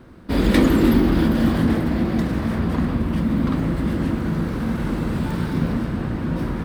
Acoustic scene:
street